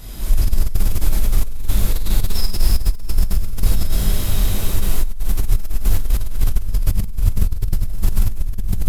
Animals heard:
Clark's Nutcracker, Rock Wren, White-crowned Sparrow, unidentified bird